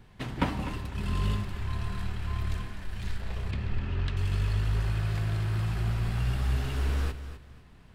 Concrete demolition
This is a Case front-loader/backhoe loading up concrete that was just broken up and loading it to a nearby dump truck. There are a couple workers using shovels and speaking a little bit of Spanish I think. Unedited. No effects.
Equipment: Rode NT3 to Sound Devices 702.
back-hoe, backhoe, concrete, concrete-demolition, construction, field-recording, raw, urban, workers